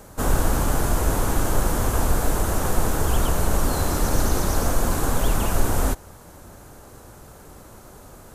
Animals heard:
Black-throated Blue Warbler, Red-eyed Vireo